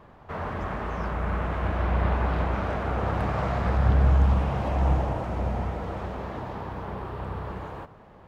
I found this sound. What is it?
Country Highway 001
This is a corner in a small country town with light traffic. Trucks and cars and pickups pass by.
Recorded with: Sound Devices 702T, Sanken CS-1e